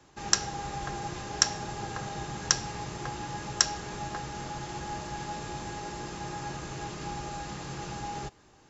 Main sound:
valve